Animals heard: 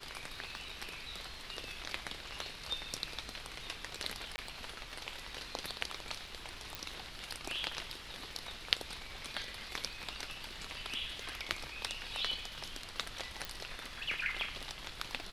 Hawaii Amakihi, Iiwi, Omao, Red-billed Leiothrix